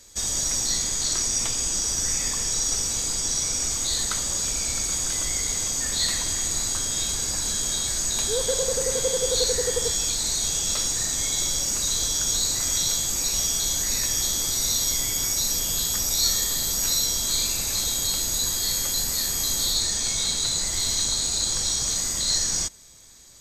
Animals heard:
Amazonian Motmot, Black-billed Thrush, Hauxwell's Thrush